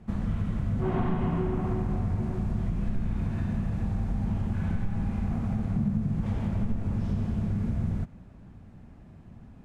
Room Tone Centro Cultura Galapagar
Centro, Cultura, Galapagar, Indistria, Room, Tone